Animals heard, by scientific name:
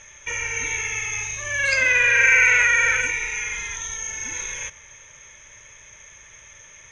Leptodactylus labyrinthicus, Physalaemus albonotatus